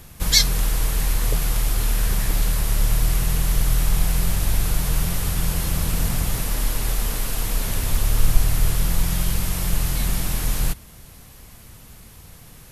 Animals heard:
Hawaii Amakihi